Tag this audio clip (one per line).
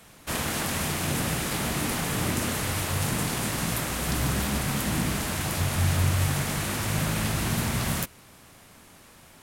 wind
thunder
flash
storm
rain